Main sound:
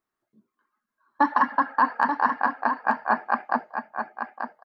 laughter